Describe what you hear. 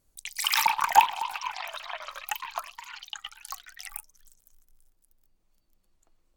Water running, or being poured into a mug
aqua, bottle, filling, fluid, Liquid, pour, pouring, splash, stream, trickle, water